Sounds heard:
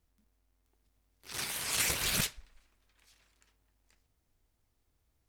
tearing